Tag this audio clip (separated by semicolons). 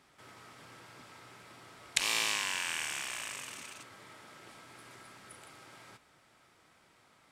low; battery; shaver